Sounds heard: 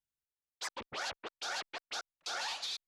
scratching (performance technique), musical instrument, music